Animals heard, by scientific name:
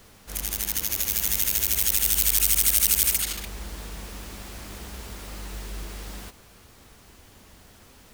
Stenobothrus stigmaticus